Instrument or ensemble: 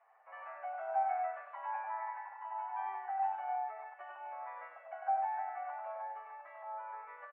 solo piano